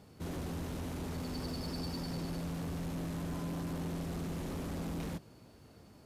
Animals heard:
Dark-eyed Junco